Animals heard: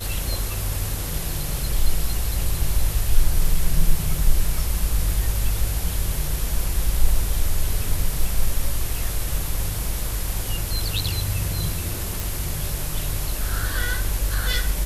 Erckel's Francolin, Eurasian Skylark